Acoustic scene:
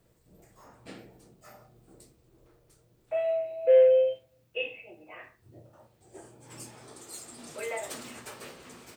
elevator